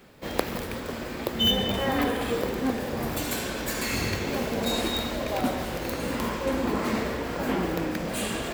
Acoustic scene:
subway station